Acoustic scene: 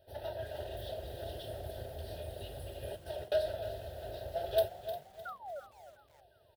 restaurant